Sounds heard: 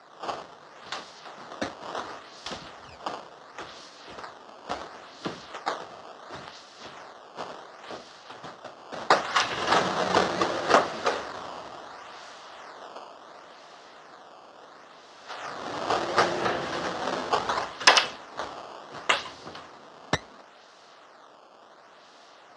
footsteps, wardrobe drawer open close